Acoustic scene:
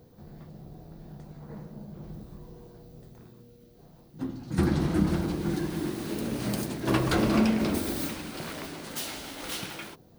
elevator